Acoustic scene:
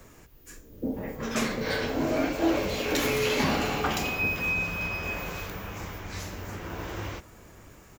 elevator